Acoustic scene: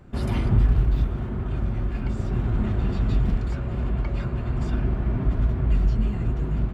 car